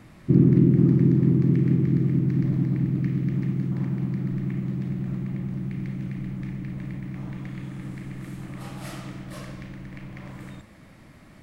Balloon burst 4 at NationalTheatret Stasjon, Oslo
balloon, flutter-echo, norway, oslo, sound-sculpture, train-station